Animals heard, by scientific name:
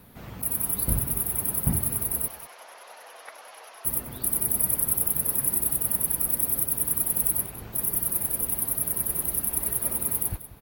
Tettigonia viridissima